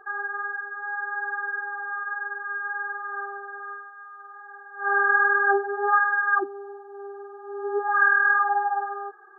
This is an (electronic) atmosphere processed in SuperCollider